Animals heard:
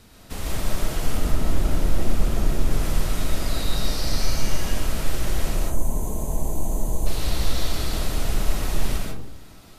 Black-throated Blue Warbler, Ovenbird